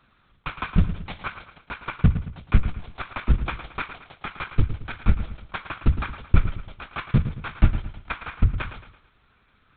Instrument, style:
drum kit, afrobeat